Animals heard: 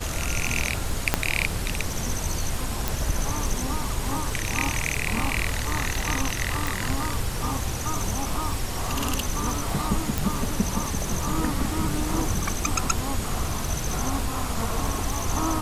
Egyptian Goose